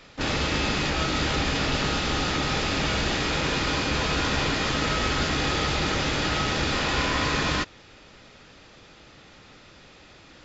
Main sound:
pump